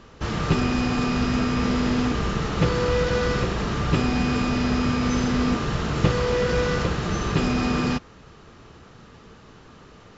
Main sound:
slide rail